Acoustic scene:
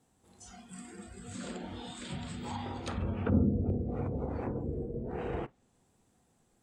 elevator